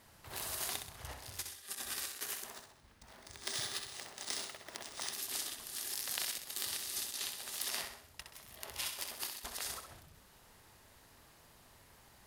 Grinding Styrofoam
Grinding a large styrofoam block with a rock.
Recorded with Zoom H1.
field-recording, noise, sound-design, styrofoam